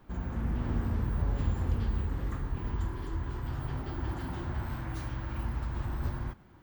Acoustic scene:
bus